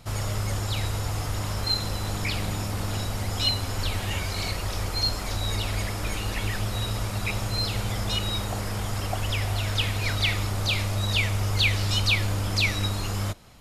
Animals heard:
Black-backed Puffback